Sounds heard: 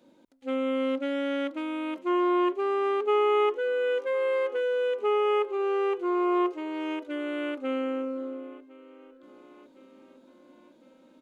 wind instrument and woodwind instrument, musical instrument, music